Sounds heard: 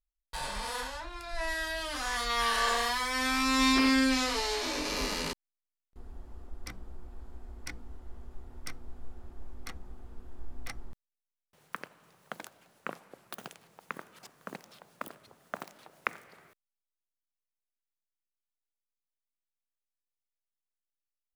door open close, footsteps, microwave